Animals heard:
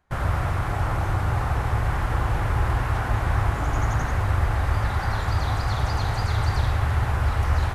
Black-capped Chickadee, Ovenbird